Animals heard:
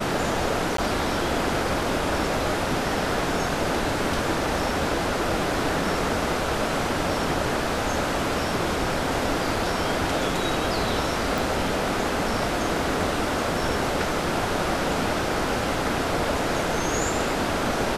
Buff-throated Saltator